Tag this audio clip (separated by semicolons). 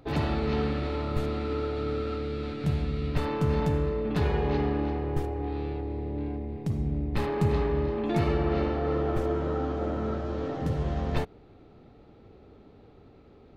ambient; artificial; dark; divine; dreamy; drone; evolving; experimental; film; freaky; horror; multisample; pad; reaktor; scary; smooth; soundscape; space; synth; wave